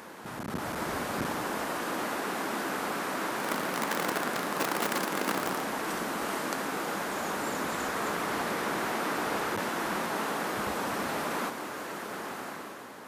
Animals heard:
Blackburnian Warbler